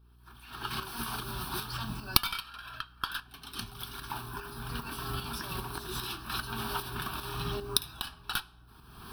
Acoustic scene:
kitchen